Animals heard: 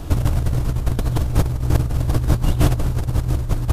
Red-eyed Vireo